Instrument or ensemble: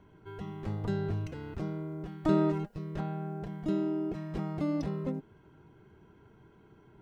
acoustic guitar